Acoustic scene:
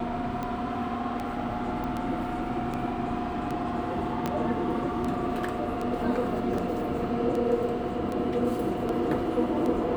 subway